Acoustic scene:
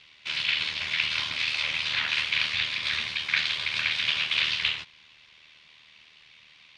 restroom